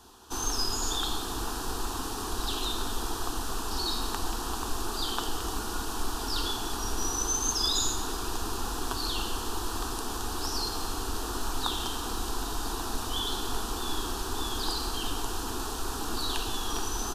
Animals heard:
Black-throated Green Warbler, Blue Jay, Blue-headed Vireo